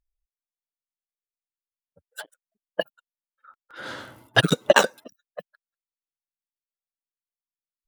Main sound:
cough